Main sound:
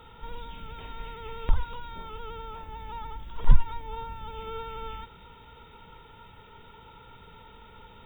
mosquito